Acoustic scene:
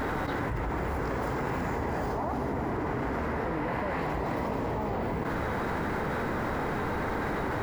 residential area